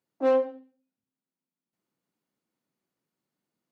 One-shot from Versilian Studios Chamber Orchestra 2: Community Edition sampling project.
Instrument family: Brass
Instrument: F Horn
Articulation: staccato
Note: C4
Midi note: 60
Midi velocity (center): 42063
Microphone: 2x Rode NT1-A spaced pair, 1 AT Pro 37 overhead, 1 sE2200aII close
Performer: M. Oprean